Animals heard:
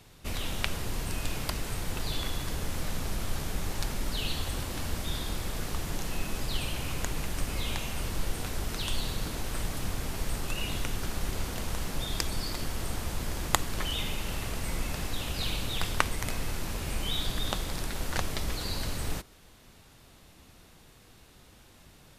American Robin, Blue-headed Vireo